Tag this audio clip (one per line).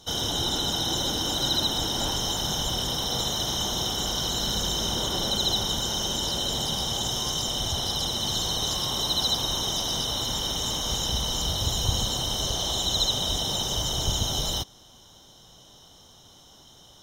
ambience
ambient
bugs
cicadas
crickets
field-recording
japan
late-summer
nature
night
quiet
town
traffic
village
walk